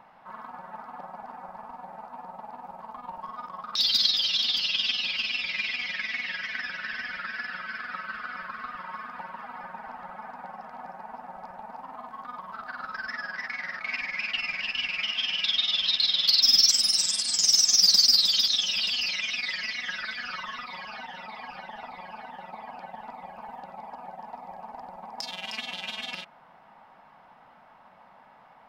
sparkling synth-loop in the key of B----------------------------------------------------------------------------------------------------------------------------------------------------------------------------------------------------------------------------------------------